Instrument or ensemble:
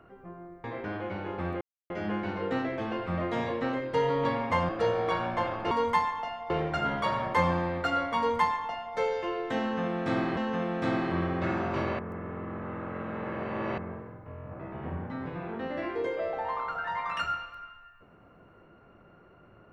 solo piano